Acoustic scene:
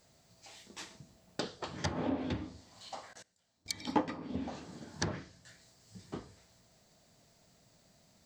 kitchen